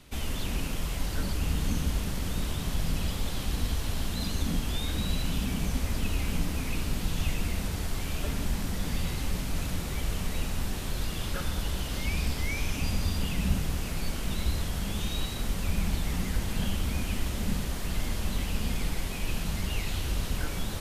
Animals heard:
American Robin, Black-throated Green Warbler, Eastern Wood pewee, Tufted Titmouse